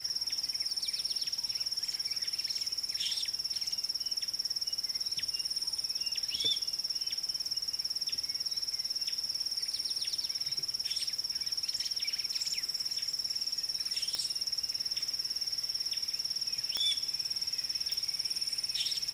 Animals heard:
Meyer's Parrot